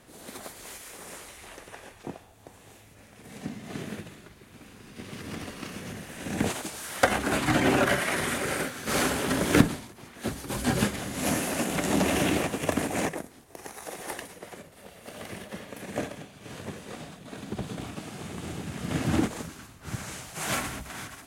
Lumikola, lumenluonti / A plastic snow pusher, a man clearing snow, rasping of the snow pusher in the snow
Muovisella lumikolalla aurataan, luodaan lunta. Lumikolan rahinaa lumessa.
Paikka/Place: Suomi / Finland / Vihti, Haapakylä
Aika/Date: 01.03 1984
Yle, Field-Recording, Cold, Snow-pusher, Tehosteet, Finland, Pakkanen, Winter, Snow, Talvi, Suomi, Lumi, Finnish-Broadcasting-Company, Soundfx, Yleisradio